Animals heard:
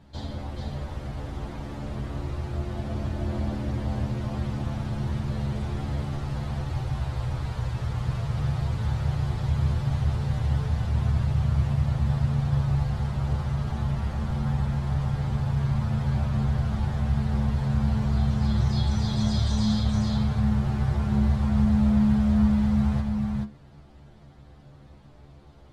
Ovenbird